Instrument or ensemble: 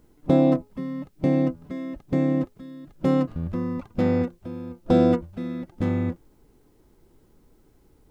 acoustic guitar